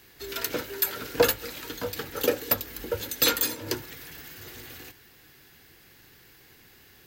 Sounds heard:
cutlery dishes, phone ringing, running water